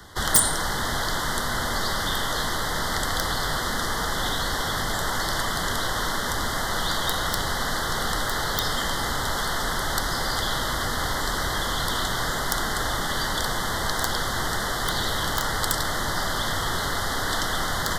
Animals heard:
Red-eyed Vireo, Unknown